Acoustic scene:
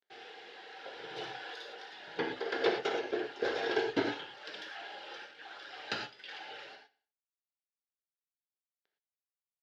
kitchen